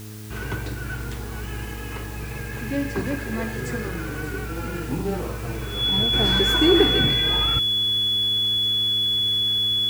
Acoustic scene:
restaurant